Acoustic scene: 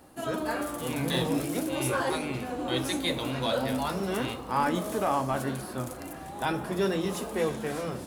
cafe